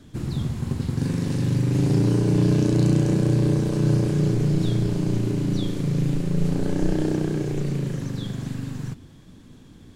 Ambience-Rural-Early Evening-Birds Chirping, Light Wind, Leaves on Trees Rustling, Near and Light Traffic, Light Footsteps, Dog Barking
Recorded using Zoom H5